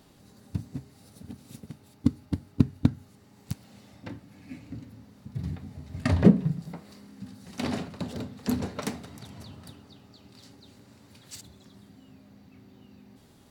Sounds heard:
wardrobe drawer open close, window open close